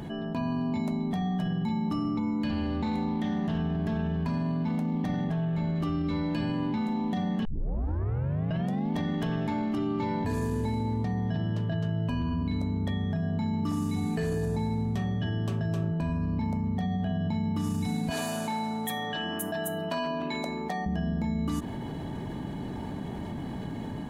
Joy Safari
A happy song with a stable hypnotic 'build up'.
acoustic, ambient, drums, guitar, happy, hypnotic, music, pizzicato, song, strings, xylophone